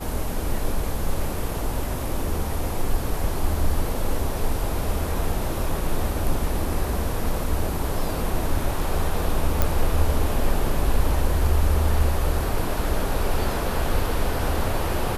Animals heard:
Hawaii Amakihi